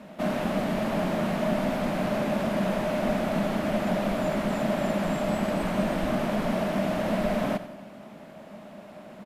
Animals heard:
Golden-crowned Kinglet